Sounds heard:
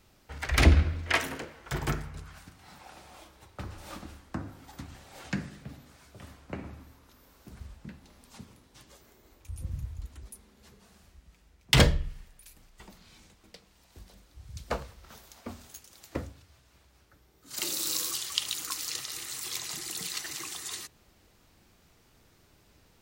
door open close, footsteps, keychain, running water